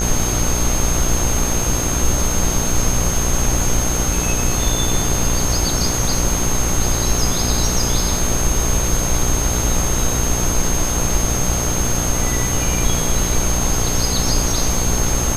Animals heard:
Common Yellowthroat, Hermit Thrush, Magnolia Warbler, White-throated Sparrow